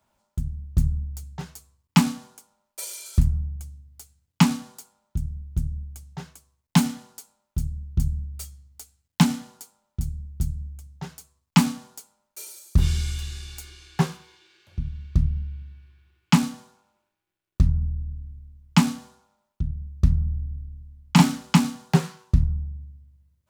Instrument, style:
drum kit, rock